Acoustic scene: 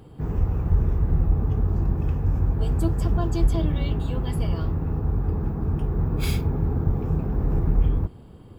car